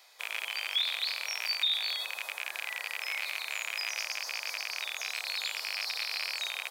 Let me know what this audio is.
This recording was done in the "Eilenriede", a park in Hannover, which is more like a forest in the middle of the town. I was sitting on a bench, using the Soundman OKM II and a Sharp IM-DR 420 MD recorder. A bloke with a cycle can be heard, too.